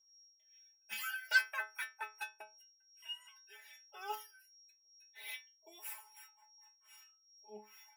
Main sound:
laughter